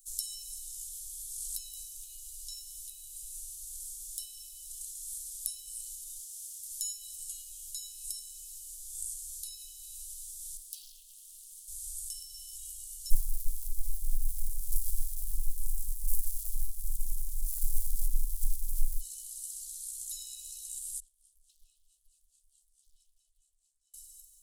Distant bells and traffic
A recording made during the Tennjin festival in Osaka Japan. A boat playing bells recorded as it passes by under a busy bridge.